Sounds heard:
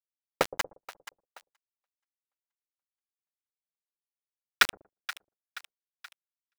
window open close